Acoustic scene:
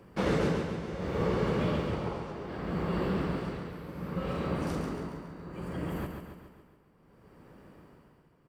subway station